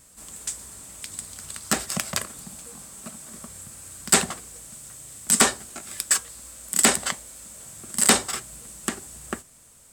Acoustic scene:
kitchen